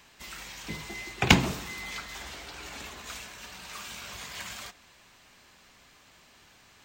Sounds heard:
microwave, running water